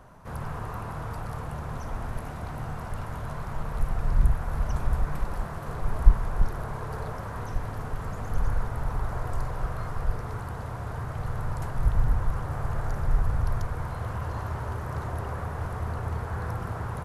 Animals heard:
Eastern Phoebe